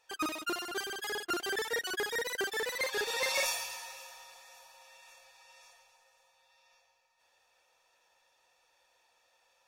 Opening Chest
A chest opening that was inspired by Legend of Zelda. Created with GarageBand on October 9th.
Thanks!
Chest, LegendOfZelda, Open, Opening